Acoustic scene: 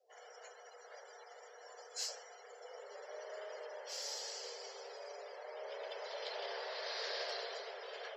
bus